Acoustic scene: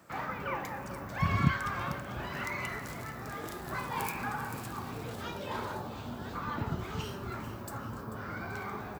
residential area